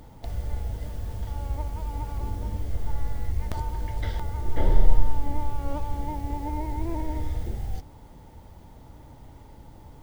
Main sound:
mosquito